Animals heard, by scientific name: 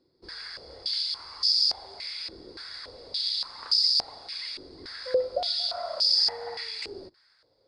Boana albopunctata